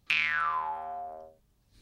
Jaw harp sound
Recorded using an SM58, Tascam US-1641 and Logic Pro